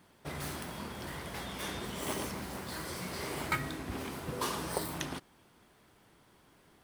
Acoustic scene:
restaurant